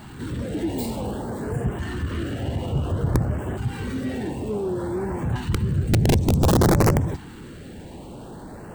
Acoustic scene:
residential area